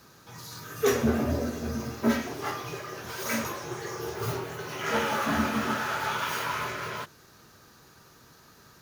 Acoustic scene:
restroom